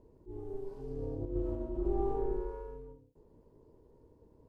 Giant breathing 3
One in the series of short clips for Sonokids omni pad project. It is a recording of Sea organ in Zadar, spliced into 27 short sounds. A real giant (the Adriatic sea) breathing and singing.
breathing, field-recording, giant, sea-organ, sonokids-omni